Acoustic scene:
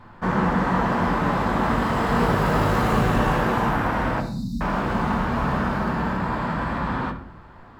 street